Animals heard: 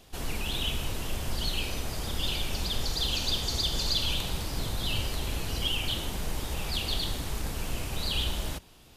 Ovenbird, Red-eyed Vireo